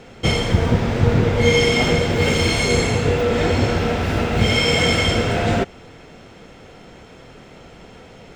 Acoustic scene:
subway